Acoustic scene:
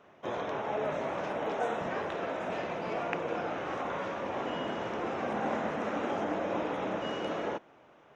crowded indoor